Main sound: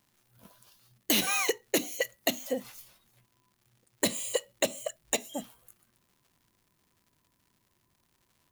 cough